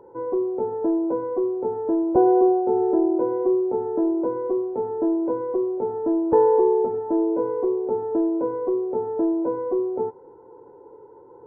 Soft suspense music
A soft and gentle suspense music.